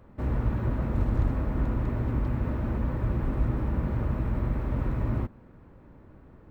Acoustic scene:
car